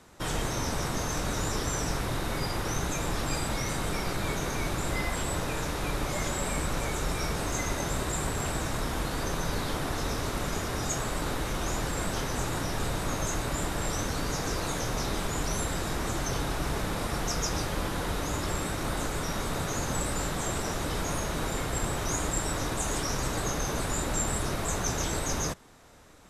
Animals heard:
Steely-vented Hummingbird, Yellow-backed Oriole